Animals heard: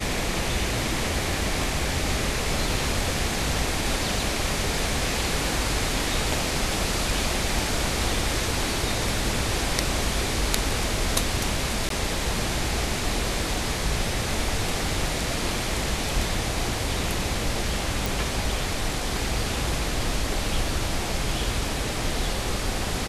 American Goldfinch, Red-eyed Vireo